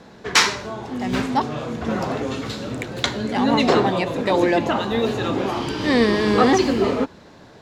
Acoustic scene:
restaurant